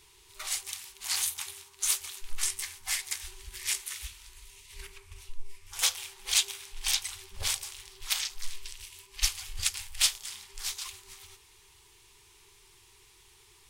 wetter rag rub
Rapidly rubbing a surface with a very wet sponge. Wringing it out and squeezing it in the middle of the file.
dishrag, rubbing, grind, cloth, squeeze, wring, friction, rub, rag, cleaning, fabric